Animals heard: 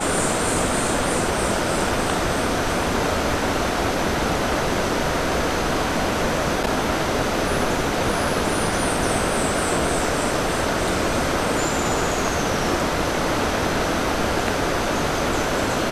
Rufous-tailed Hummingbird, White-eared Ground-Sparrow